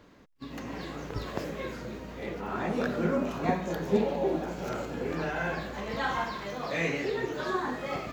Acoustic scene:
crowded indoor